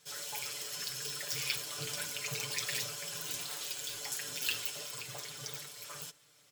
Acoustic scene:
restroom